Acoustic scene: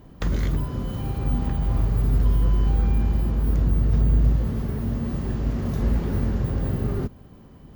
bus